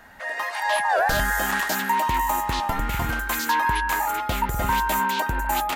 8bit 8 bit synth experimental beat glitch